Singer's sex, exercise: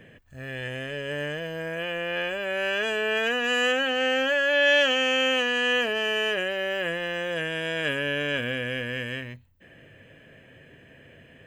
male, scales